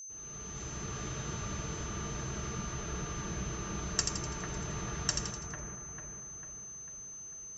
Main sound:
valve